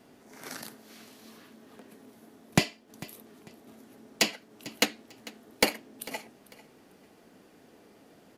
Chopping on hard surface